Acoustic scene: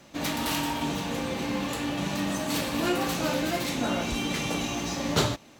cafe